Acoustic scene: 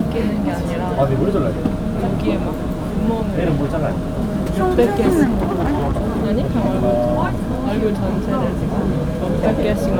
subway